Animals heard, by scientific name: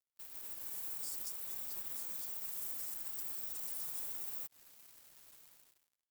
Conocephalus fuscus